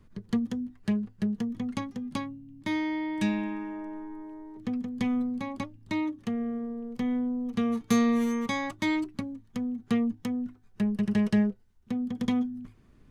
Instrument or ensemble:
acoustic guitar